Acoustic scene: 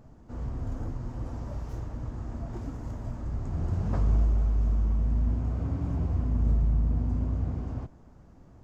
bus